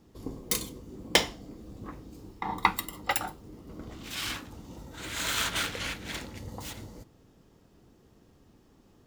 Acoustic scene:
kitchen